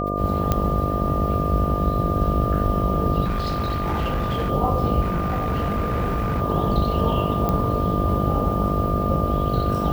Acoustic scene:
residential area